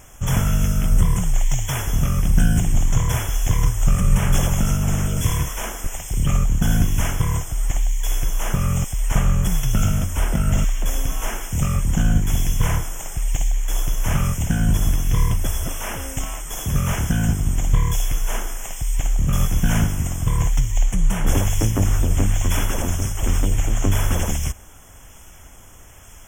Hydrogen advanced drum software, Yamaha PSR463 and Audacity.